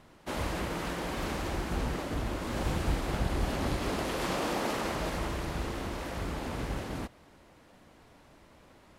Sea recorded from Tonnara platform
date: 2011, 08th Dec.
time: 10:30 AM
gear: Zoom H4 | Rycote Windjammer
place: Tonnara Florio (Favignana - Trapani, Italy)
description: Recording made during the Ixem festival 2011 in Favignana island (Trapani, Sicily). This shot was taken in 'Tonnara Florio' from the platform onto the sea, where fishermen hitched the net to catch tunas, between the two islands (Favignana and Levanzo). You can hear the waves of a rough sea and the constant presence of wind (I wanted to leave that one as it is very similar to the filtering of the ear)
Tonnara, Favignana, waves-crashing, wind, sea, Trapani